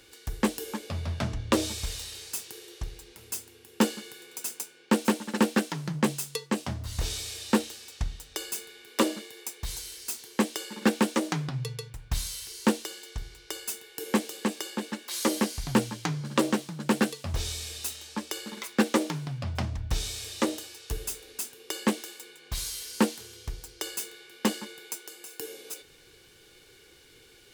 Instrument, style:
drum kit, rock